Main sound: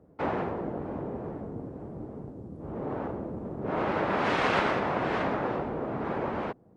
wind